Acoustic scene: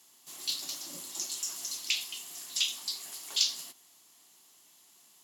restroom